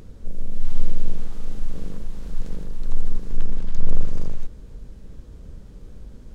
cat purring in bed
Field recording of a purring cat in a bed, so some rusteling of the sheets is expected.
Recorded with a binaural Mic, so it sounds best with headphones
bed, binaural, cat, purr, purring, relax